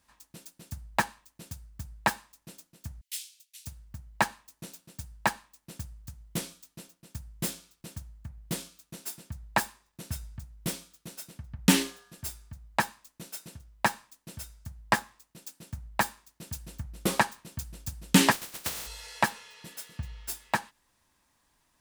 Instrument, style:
drum kit, funk